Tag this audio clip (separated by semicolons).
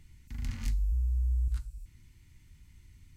recording; transient; motor; big; bass; wobble; sub